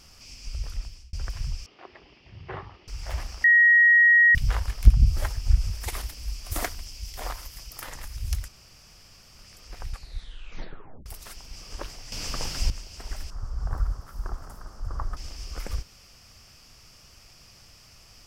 greece naxos walking
A man is walking in a small path near the Kouros of Melanes in the greek island of Naxos. The wind and a fly can be heard as well as each footsteps and the breath of the man.
greece, kouros, walking, wind, melanes, 2011, naxos, walk